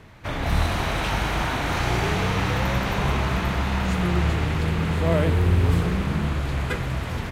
yonge street 02
Walking South on Yonge Street in Toronto. This is a popular shopping area and despite being late at night it was rather busy. This is a continuation of "yonge_street_01". At 5:10 I stop across the street from the drummers again, next to some protesters (whom I joined with after this recording). Recorded with Sound Professional in-ear binaural mics into Zoom H4.
traffic, people, field-recording, canada, city, environmental-sounds-research, toronto, noise, phonography, binaural, street, crowd, outside